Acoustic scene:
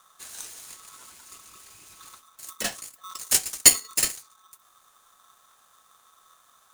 kitchen